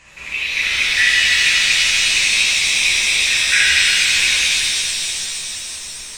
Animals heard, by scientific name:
Boana bischoffi, Sphaenorhynchus surdus